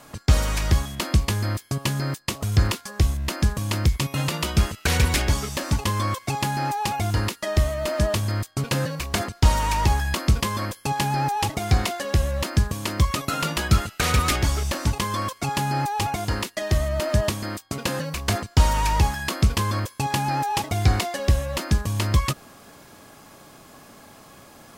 very lush and swag loop
90s, 8-bit, chip, video-game, jazzy, vgm, loop, fusion, retro, chiptune